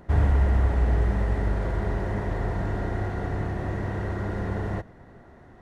Fan Ventilation Mono 7
Ventillation ambience from Lillehammer Norway
ambience, ambiance, soundscape, atmosphere, atmo, white-noise, atmos, ambient, background, general-noise, background-sound